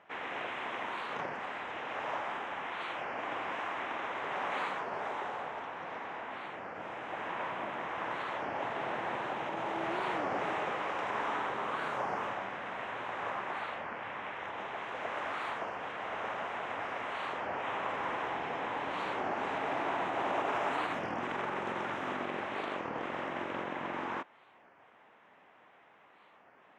Hwy 134 in Burbank (Binaural)
(RECORDER: ZoomH4nPro 2018)
(MICROPHONES: Binaural Roland CS-10EM In-Ear Monitors)
As these are recorded using binaural in-ear mics, I purposefully don't turn my head to keep the sound clean and coming from the same direction.
This is traffic on Hwy 134 (next to Walt Disney Studios / Warner Brothers Studios) recorded while standing on the Hollywood Way overpass on 11/16/2018 in Burbank, CA. Surprisingly, traffic flow was pretty good and I would assume cars were traveling around 40 to 50 MPH.
Enjoy,
motorcycles, sound-effects, ambience, city, trucks, binaural, motorway, cars, road, background, driving, highway, street, ambient, traffic, field-recording, soundscape, freeway